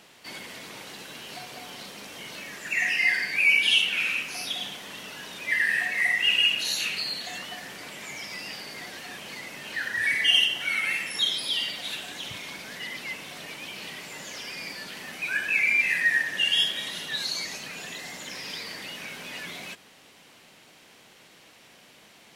June night
Night bird trills.
birds, night